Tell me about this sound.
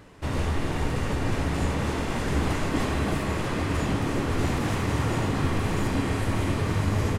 train going by on tracks about 10 feet away
field-recording, train, railway